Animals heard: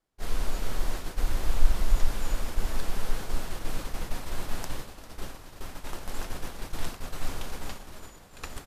Golden-crowned Kinglet